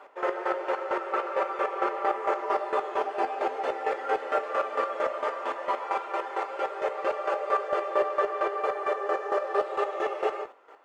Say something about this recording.
Pad, created for my album "Life in the Troposphere".